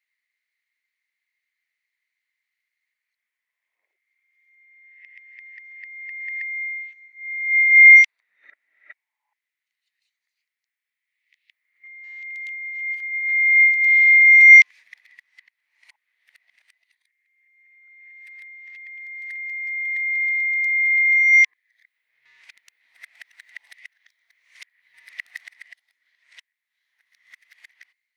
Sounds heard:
keyboard typing, phone ringing